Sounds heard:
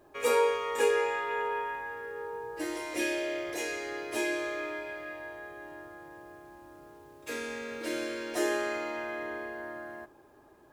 harp, musical instrument, music